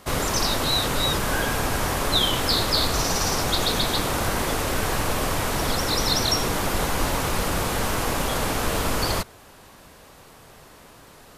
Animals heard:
Fox Sparrow, MacGillivray's Warbler, Mountain Chickadee, Mountain Quail